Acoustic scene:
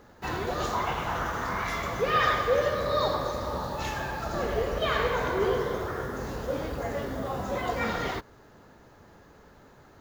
park